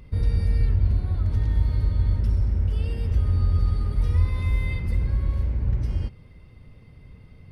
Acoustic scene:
car